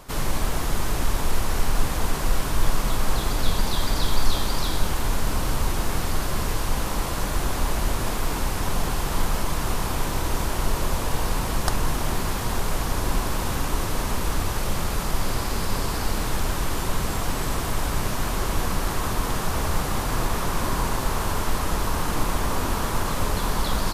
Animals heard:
Golden-crowned Kinglet, Ovenbird, Pine Warbler